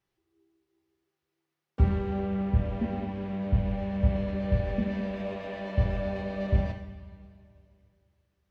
Years lost
Free soundtrack/ambient for using with various type of movies.The tone is almost grainy with influence of 70-80 progressive music.
progressive, classic, 80, 70, machine, lost, background, roman, civilization, time, atmosphere, grainy, ambient